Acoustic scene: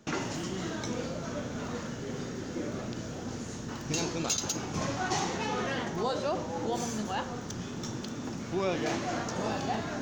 crowded indoor